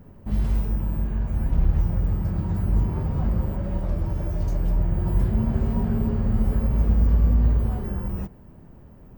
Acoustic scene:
bus